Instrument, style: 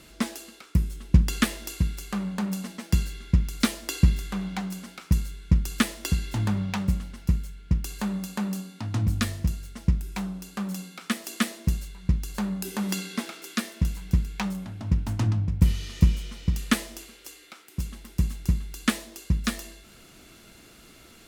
drum kit, afrocuban